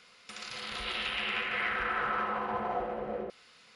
ABIDAR Dina 2022 son2
For my second sound I wanted to create a strange sound such as an alien music.
To create this effect I recorded coins falling and spinning on my classroom table.
I started by adding a time slip then by the Wahwah effect to make this alien sound.
I also added echo to intensify the alien effect and I changed the speed to 0.70, so I slowed it down to give a more creepy effect.
I ended up putting a fade in.
Sci-Fi, Strange, Space, Alien